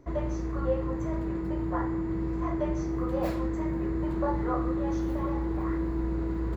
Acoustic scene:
subway